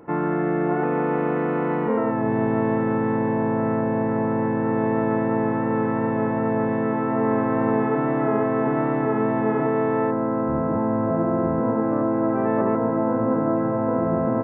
Mugician Synth Jam 2
Made with the Mugician synth app, on an iPad 1.
ambient, atmosphere, drifting, drone, electronic, ipad, lofi, melancholic, microtonal, mood, moody, mugician, multitouch, organ, pad, scifi, synth, synthesizer, vintage